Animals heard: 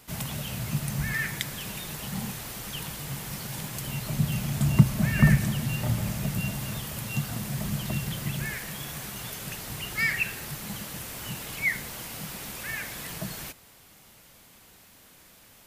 African Black-headed Oriole, White-bellied Go-away-bird